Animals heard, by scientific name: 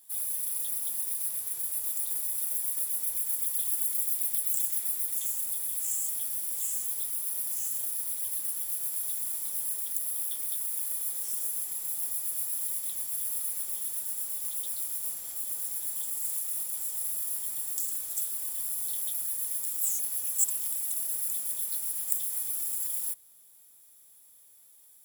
Leptophyes punctatissima